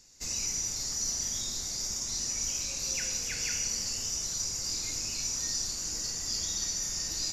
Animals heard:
Black-faced Antthrush, Buff-breasted Wren, Buff-throated Saltator, Ruddy Quail-Dove